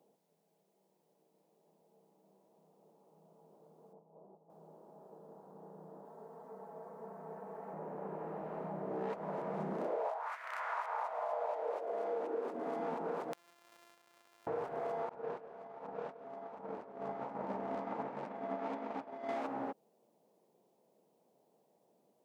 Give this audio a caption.
Unseen company within a fog bank. Created with twin2 & collision
[BPM: 62.5]
[Key: inharmonic chromatics]
Atmosphere, Cinematic, Company, Creepy, Dark, Death, Delay, Detune, Detuned, eerie, Evil, Fear, Fog, Fog-Bank, Horror, Horrorscape, Inharmonic, Mist, Revenant, Reverse, Scary, Shade, Stereo, uncanny, Unforseen, Unseen, Unseen-Company, Visitant